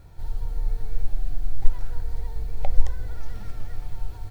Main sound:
mosquito